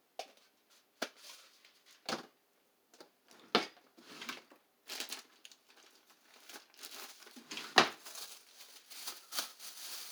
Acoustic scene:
kitchen